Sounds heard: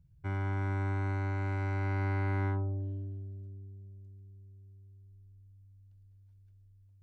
bowed string instrument, musical instrument, music